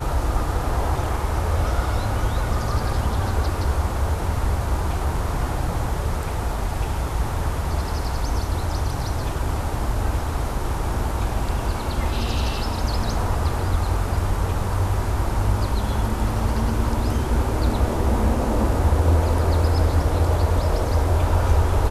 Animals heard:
American Goldfinch, Red-winged Blackbird